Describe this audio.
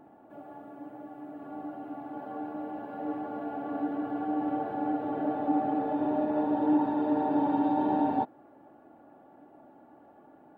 Future Garage (Ambient Textures) 06
Future Garage (Ambient Textures)
Opening/Ending